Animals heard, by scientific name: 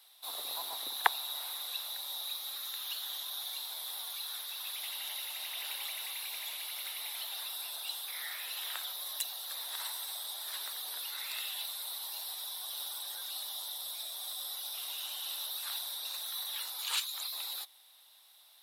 Psaltoda plaga